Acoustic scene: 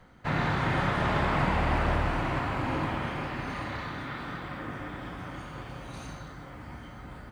street